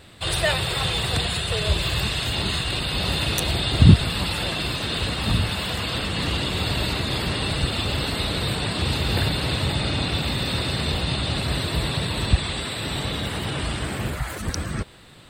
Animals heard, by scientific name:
Henicopsaltria eydouxii